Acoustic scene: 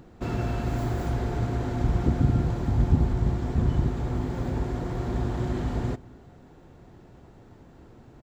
subway